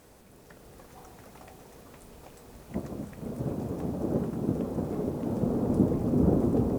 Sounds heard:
thunder, thunderstorm